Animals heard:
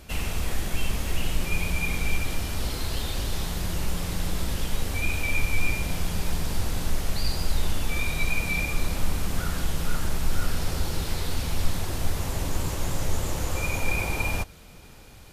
American Crow, Black-and-white Warbler, Eastern Wood pewee, Scarlet Tanager, Tufted Titmouse